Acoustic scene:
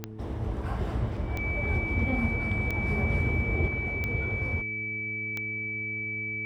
subway station